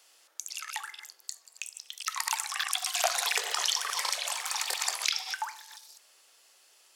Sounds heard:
drip, liquid